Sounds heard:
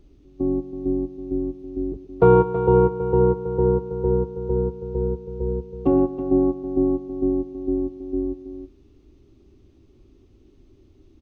piano, keyboard (musical), musical instrument, music